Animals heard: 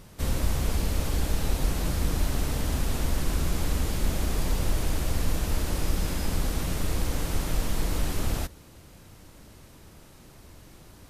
Black-throated Green Warbler